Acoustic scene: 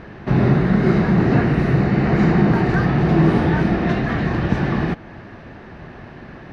subway